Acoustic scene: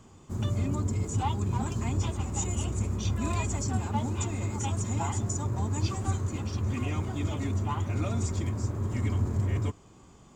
car